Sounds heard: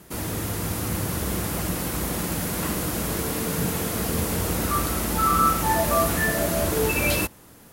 phone ringing